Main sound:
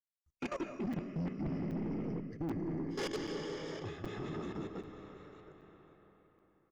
throat clearing